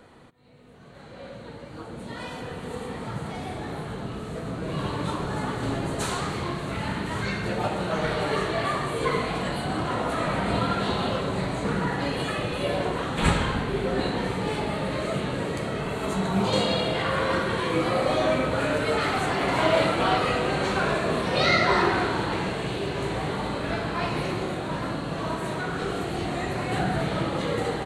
High School Germany Indoor Ambience Before Class
moderately busy ambience in a German High School hallway before classes start - school gong at 02:09
recording device: zoom h4 (w/ Sennheiser 421 simulation)
edited with audacity 2.1.1
Ambience, Germany, HighSchool, School